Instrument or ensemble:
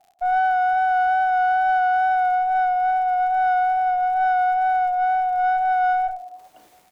ocarina